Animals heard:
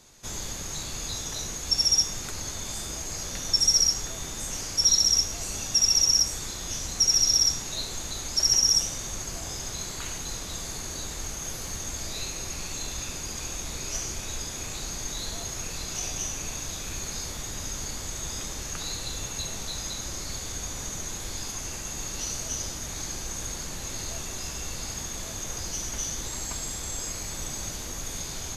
unidentified bird